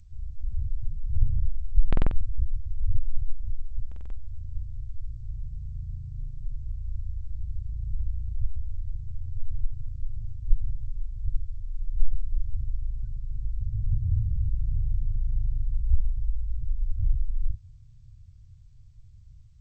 Mascletà (rythmical composition of firecrackers blasts typical of Valencia) recorded from a square near the source. The surrounding buildings create a perception of distance and blur the shots.
The firecrackers blasts create a war-like ambience, with the sounds of the city mixed with the distant shots.
Recorded with head-worn binaural Soundman OKM microphones. A helicopter is can be heard half way into the recording.
recorded about 14h00 on 11-03-2013